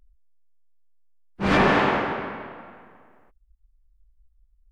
bad things coming
A roomy hit, metal clanging in a dungeon.
anticipation, Evil, hit, premonition, underground